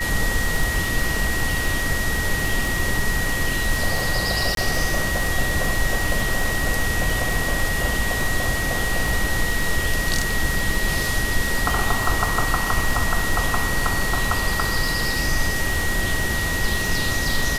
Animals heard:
Black-throated Blue Warbler, Black-throated Green Warbler, Ovenbird, Red-eyed Vireo, Yellow-bellied Sapsucker